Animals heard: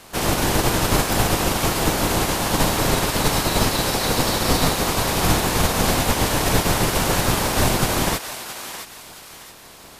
Ovenbird